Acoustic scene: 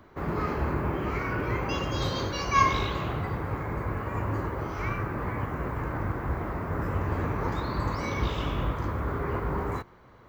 park